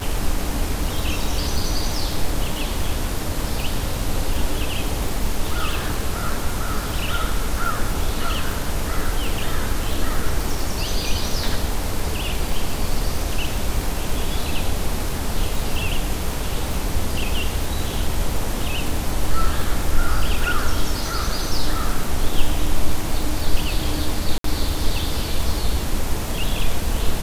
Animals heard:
American Crow, Chestnut-sided Warbler, Ovenbird, Red-eyed Vireo